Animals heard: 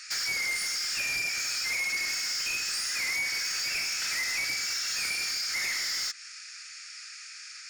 Hauxwell's Thrush, unidentified bird